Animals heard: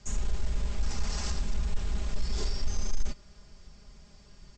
Black-throated Green Warbler